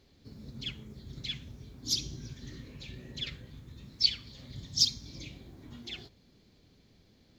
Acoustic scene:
park